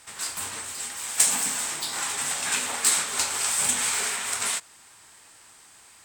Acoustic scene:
restroom